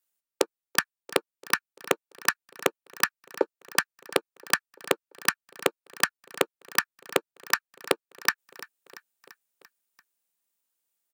RACCA GUILLAUME 2019 2020 turnsignalblinking
This song has been created from generating rythmth track on Audacity. I set the tempo at 160 pbm, 2 beats ber par for 70 bars. I took the metronom tick and I set the MIDI pitch strong beat at 58 and the MIDI pitch weak beat at 58 too.
sounds, blinking, turn, car, signal